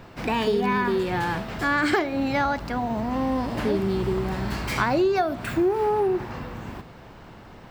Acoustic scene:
cafe